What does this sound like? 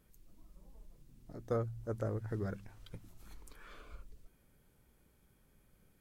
The Shure SM58 Dynamic Microphone was used to record a whistle from the Bem-Te-Vi bird made by humans.
Recorded for the discipline of Capture and Audio Edition of the course Radio, TV and Internet, Universidade Anhembi Morumbi. Sao Paulo-SP. Brazil.